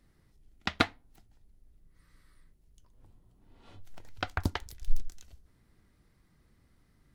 Sounds made using an empty plastic bottle.